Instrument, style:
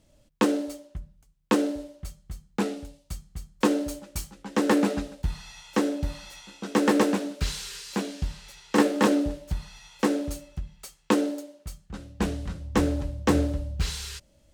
drum kit, rock